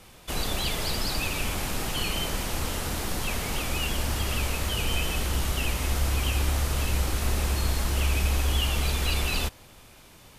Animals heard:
American Robin, Townsend's Solitaire, Yellow-rumped Warbler